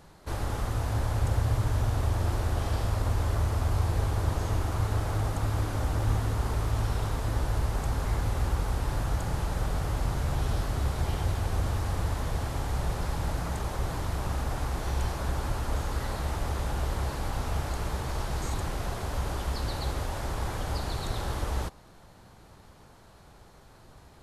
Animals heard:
American Goldfinch